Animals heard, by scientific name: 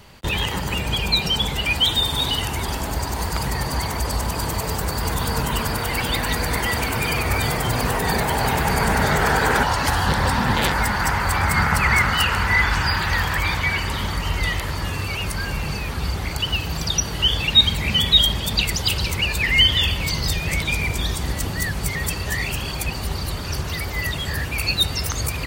Omocestus viridulus